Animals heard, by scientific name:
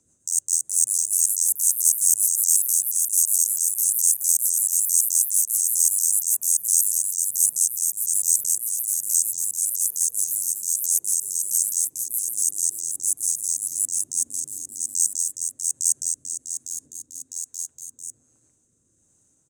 Diceroprocta texana